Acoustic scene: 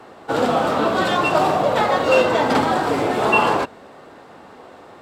crowded indoor